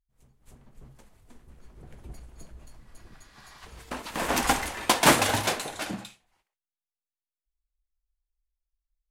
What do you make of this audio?
Short earthquake with crash
earth-quake, earthquake, glass, jordb, quake, rumble, shake, vning, window